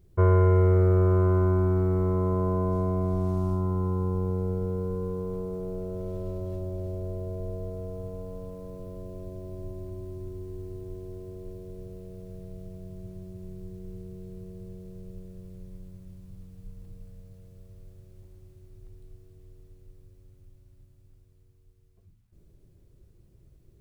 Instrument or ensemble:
grand piano